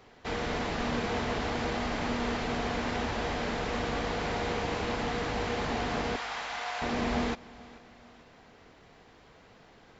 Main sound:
fan